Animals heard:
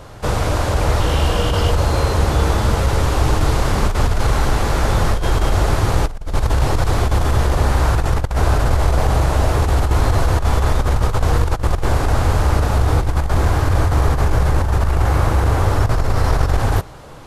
Black-capped Chickadee, Red-winged Blackbird